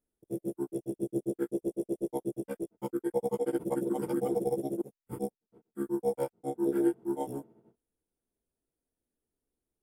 granular synthesizer tibetan monk
This is a processed waveform of tibetan monk. I made it with fruity loops granulizer. Enjoy :)
freaky, synth, synthesis, sfx